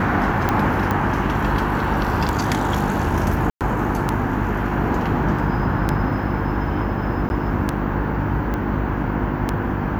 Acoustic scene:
street